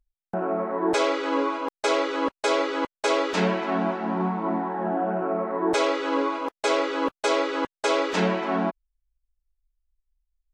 Retro Synth Loop
A loop I recorded and edited with Logic Pro X. Sounds like it could be the start of a rap, but I don't write rap, so here you go.
BPM- 100. Chords- F#m, C#m.
80s, Chopped, Chops, Chord, Eighties, Lead, Logic, Loop, Rap, Synth, Vintage